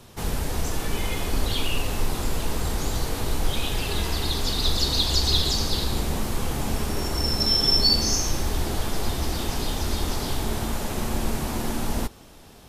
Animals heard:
Black-throated Green Warbler, Ovenbird, Red-eyed Vireo, Wood Thrush